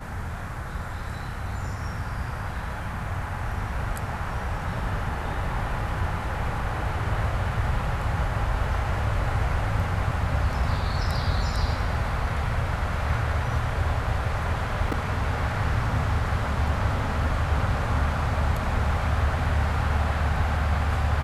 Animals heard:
Common Yellowthroat, Song Sparrow